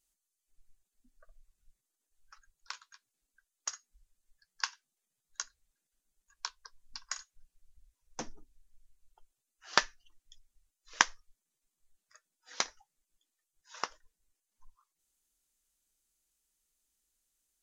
gun sounds cocking/safetry switch/handling
This is a collection of sounds, of me cocking the gun, clicking the safety off and on and to semi auto and full auto and gun handling sounds. enjoy!!!
cocking, safety, airsoft, gun, rifle, handling